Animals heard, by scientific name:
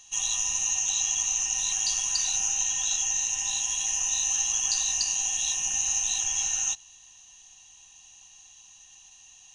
Dendropsophus nanus